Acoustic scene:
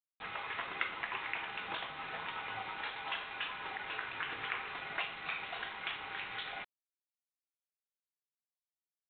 restroom